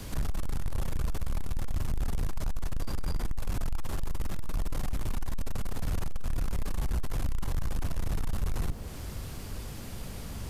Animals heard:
Black-throated Green Warbler